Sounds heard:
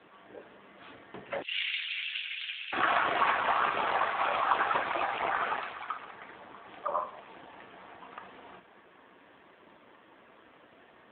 toilet flushing